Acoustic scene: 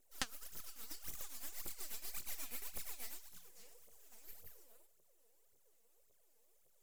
restroom